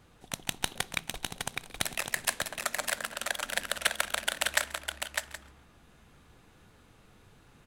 Sounds from objects and body sounds recorded at the 49th primary school of Athens. The source of the sounds has to be guessed.